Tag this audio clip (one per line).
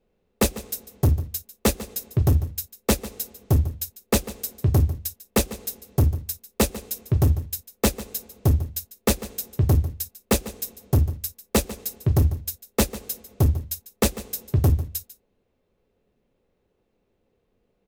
beat
drum
hip
hop
loop
sample